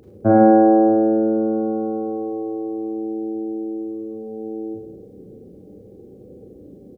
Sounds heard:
acoustic guitar, guitar, plucked string instrument, musical instrument, music